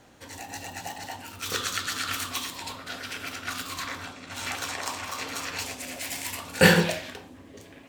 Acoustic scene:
restroom